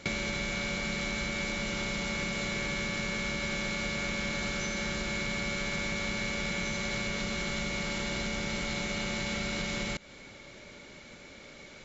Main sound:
pump